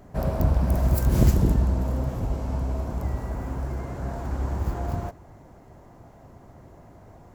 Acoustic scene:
street